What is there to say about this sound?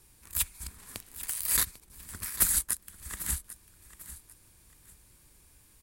Queneau STE-151
crispy, sound, tiny